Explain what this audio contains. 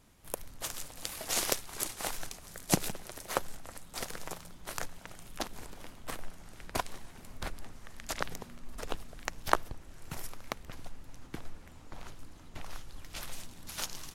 sfx turnschuhe im wald 02
Walking on gravel and leaves in the forest
leaves, forest, Walking, steps, gravel, running